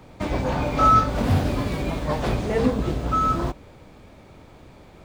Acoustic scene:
crowded indoor